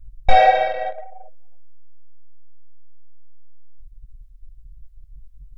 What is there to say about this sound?
Menu Interface - Confirm 003
This was made to emulate the classic sounds of SNES era video games.